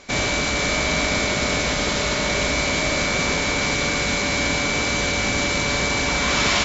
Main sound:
pump